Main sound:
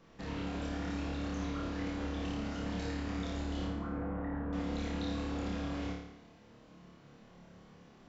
pump